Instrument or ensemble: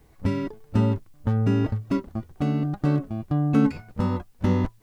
acoustic guitar